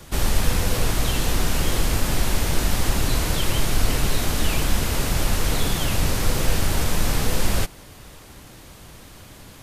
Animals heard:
Blue-headed Vireo, Mourning Dove